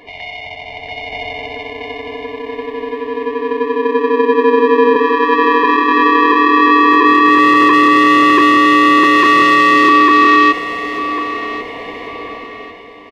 Digital Modulation and Feedback 03
Feedback and interferences for sound designers and sound artists
Experimentation, Feedback, Induction, Interference, Modulation, Noise, Sound-Design